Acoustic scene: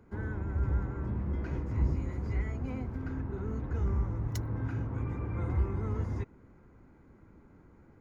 car